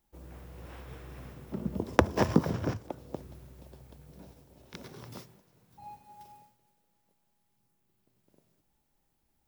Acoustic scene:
elevator